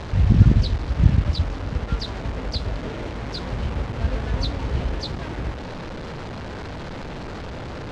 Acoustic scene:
park